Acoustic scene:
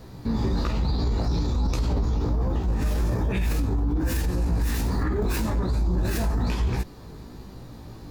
park